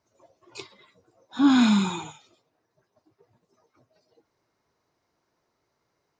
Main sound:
sigh